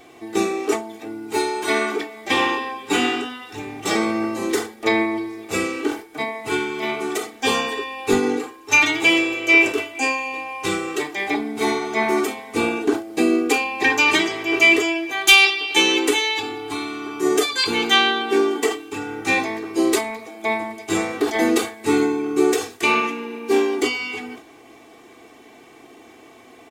Untitled jam
Uneek guitar experiments created by Andrew Thackray
Guitar, instrumental, strings